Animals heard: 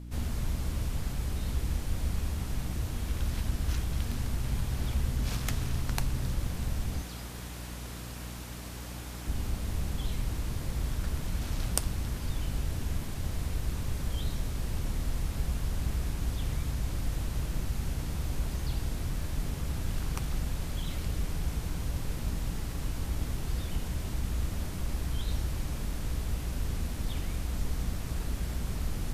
Blue-headed Vireo